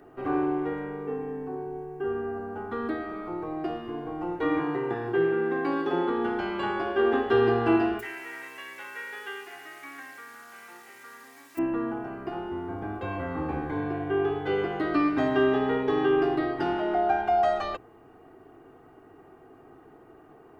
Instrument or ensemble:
solo piano